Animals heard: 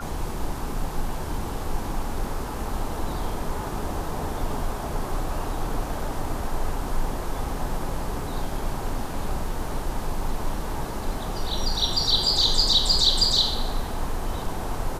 Black-throated Green Warbler, Ovenbird, Red-eyed Vireo